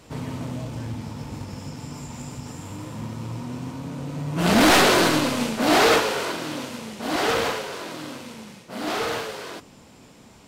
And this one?
Ford GT Engine
Ford GT Enginge starting, idleing and revving the motor, then shutting off.
Ford-GT, Race-Car-Engine-Starting, Racecar-motor